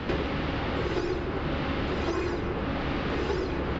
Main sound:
slide rail